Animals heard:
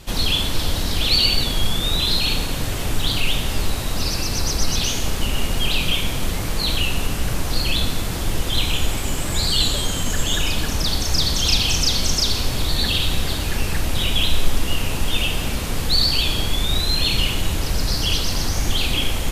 Black-and-white Warbler, Black-throated Blue Warbler, Eastern Wood pewee, Ovenbird, Red-eyed Vireo